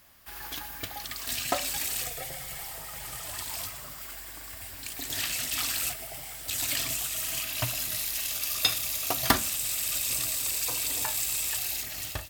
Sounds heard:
sink (filling or washing), water tap and faucet, domestic sounds and home sounds